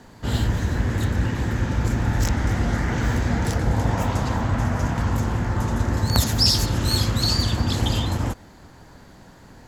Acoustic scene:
residential area